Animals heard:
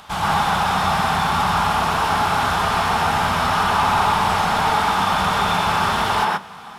Blue Jay